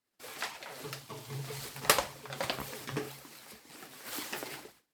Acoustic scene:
elevator